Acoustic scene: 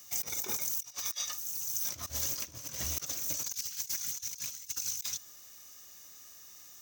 kitchen